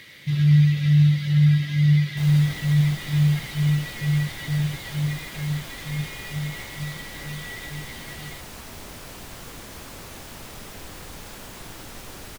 Dist Chr D oct up
D (4th) string open, G (3rd) string, 7th fret. Up strum.
chords, distorted, distorted-guitar, distortion, guitar, guitar-chords, rhythm, rhythm-guitar